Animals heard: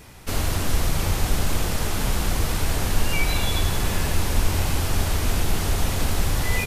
Wood Thrush